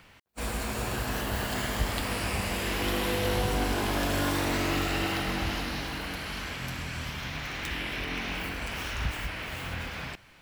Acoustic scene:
street